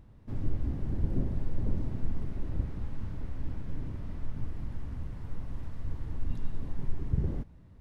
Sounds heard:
thunder, thunderstorm